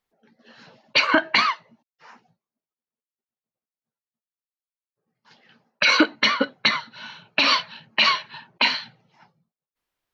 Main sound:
cough